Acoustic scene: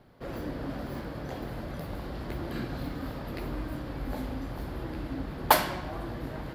subway station